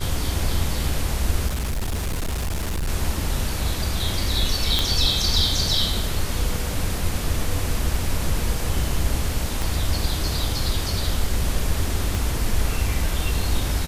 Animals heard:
Mourning Dove, Ovenbird, Swainson's Thrush